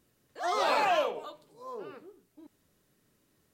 Small crowd being startled